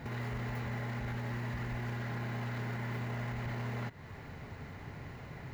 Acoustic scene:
kitchen